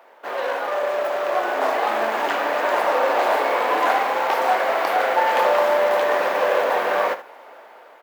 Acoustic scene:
crowded indoor